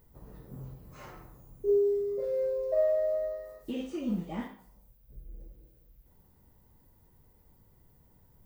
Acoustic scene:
elevator